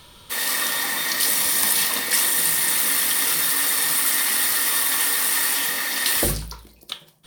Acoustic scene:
restroom